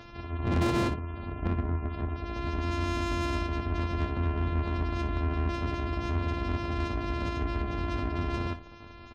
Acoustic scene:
park